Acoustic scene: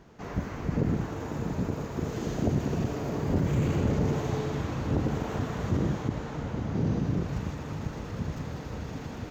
street